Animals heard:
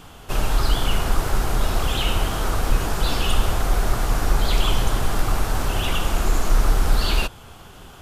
Black-capped Chickadee, Eastern Wood pewee, Red-eyed Vireo